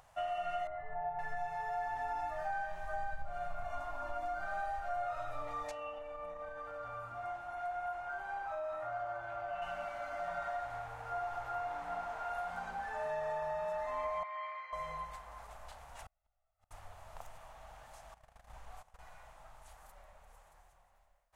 Organ grinder paris2
Here is a street organ recorded in Paris from my 5th. floor balcony on rue Boursault. Very ambient, with reverberation between the buildings but a lovely real space. These sounds worked great in a film I worked on recently. They need cleaning up. There is wind, etc... It's up to you.
orgue, de, field-recording, organ-grinder, barbarie, paris, street-organ